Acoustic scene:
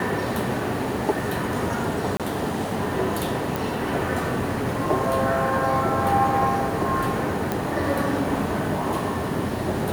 subway station